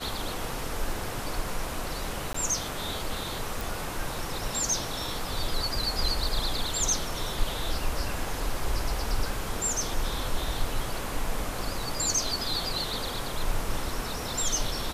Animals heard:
Dusky Flycatcher, Green-tailed Towhee, Mountain Chickadee, Mountain Quail, Yellow-rumped Warbler